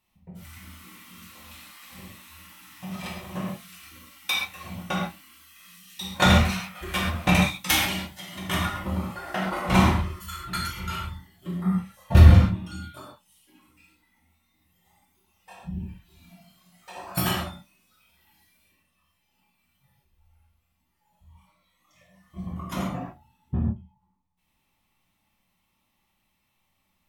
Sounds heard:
cutlery dishes, running water